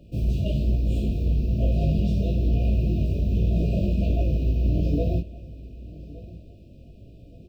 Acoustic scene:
cafe